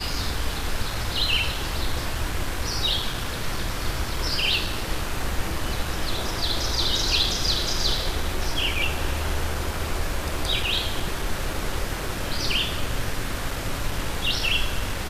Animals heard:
Louisiana Waterthrush, Ovenbird, Red-eyed Vireo